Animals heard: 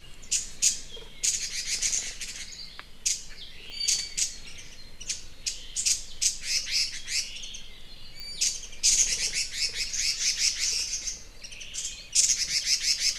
Hawaii Akepa, Iiwi, Omao, Red-billed Leiothrix, Warbling White-eye